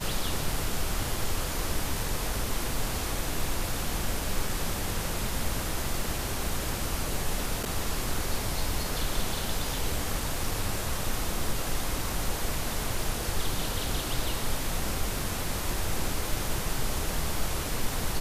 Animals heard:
Northern Waterthrush